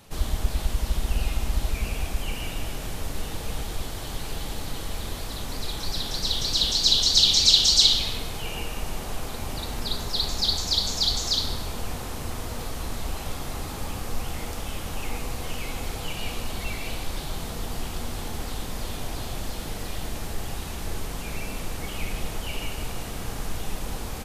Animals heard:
American Robin, Ovenbird, Ruffed Grouse